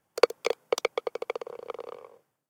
Drop ball in cup-3
ball, golf, sfx